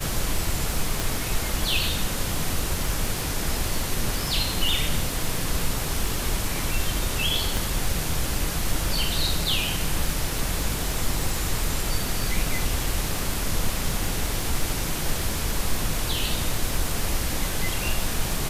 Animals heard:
Black-throated Green Warbler, Blackburnian Warbler, Blue-headed Vireo, Swainson's Thrush